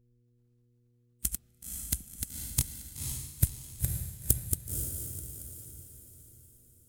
Short clip of fidget ring edited to sound like a lighter being flicked.